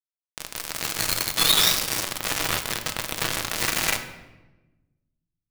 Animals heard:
Black-throated Green Warbler, Hermit Thrush, Mourning Dove